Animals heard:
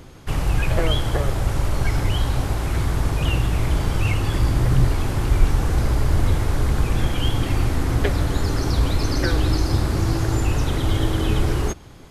Common Yellowthroat, Gray Catbird, Song Sparrow